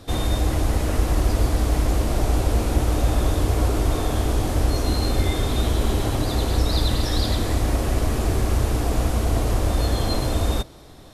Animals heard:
Common Yellowthroat, unidentified bird